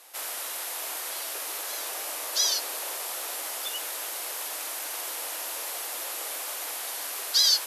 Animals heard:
Hawaii Amakihi